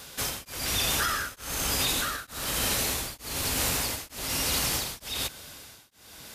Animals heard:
American Crow, American Robin, Black-throated Green Warbler, Ovenbird, Winter Wren